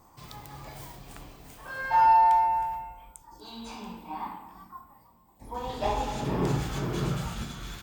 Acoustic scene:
elevator